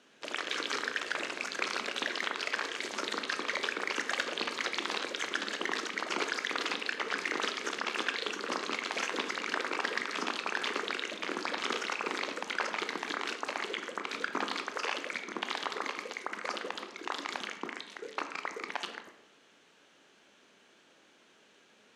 smeks1 cleaned ms1-50-80-100
Short processed sample of mouth-sounds, in Dutch 'smeks'